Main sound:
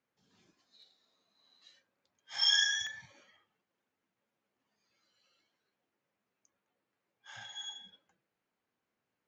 sigh